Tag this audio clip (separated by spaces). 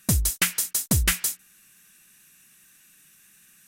drum-and-bass break drum-loop loop dnb jungle breakbeat drums drum